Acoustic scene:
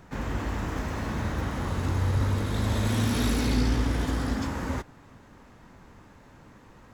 street